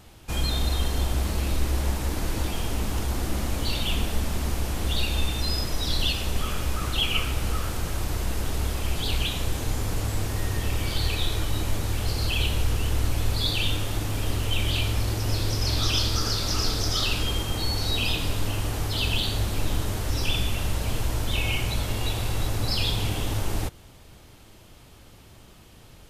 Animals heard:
American Crow, Hermit Thrush, Ovenbird, Red-eyed Vireo